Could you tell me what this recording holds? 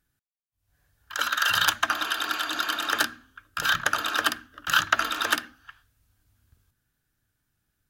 A sample of and old phone with rotary dial when dialing 911. Recorded with samsung mobile phone. Some ambient noise is heard.
911, dial, phone, rotary, telephone